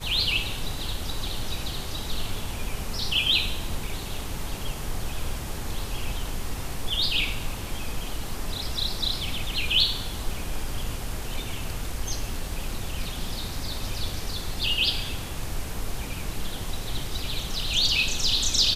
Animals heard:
Mourning Warbler, Ovenbird, Red-eyed Vireo